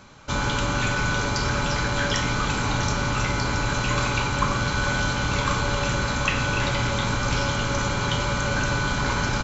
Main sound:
pump